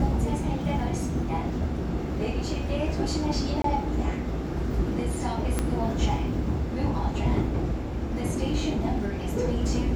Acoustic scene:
subway